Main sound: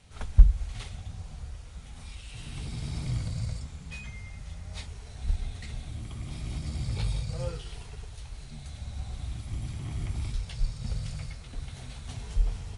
snoring